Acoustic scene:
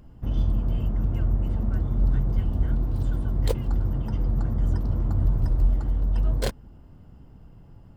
car